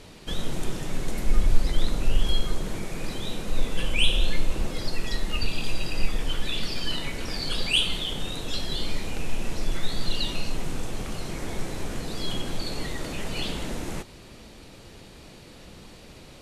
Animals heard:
Apapane, Iiwi